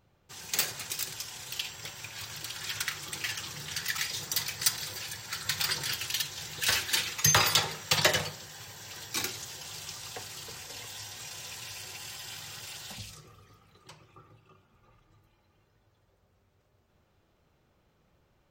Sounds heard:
cutlery dishes, running water